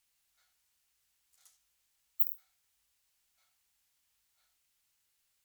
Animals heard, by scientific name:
Phaneroptera nana